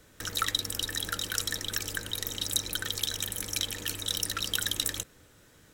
fish.tank trickle
water falling to the tank, filter noise in the background /chorrillo de agua cayendo al acuario, ruido del filtro al fondo
field-recording, water, fish, house, nature